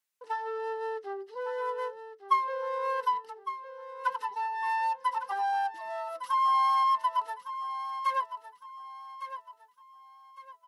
Western Concert Flute 07 - 150bpm - G - New Nation
trap, smooth, music, wind, loop, fun, eastern, recording, woodwind, hip-hip, wood-wind, instrument, rnb, flute, rap, live